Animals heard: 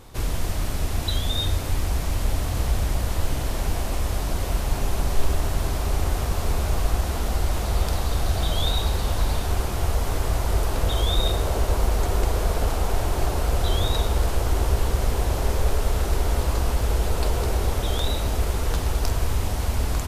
Ovenbird, Yellow-bellied Flycatcher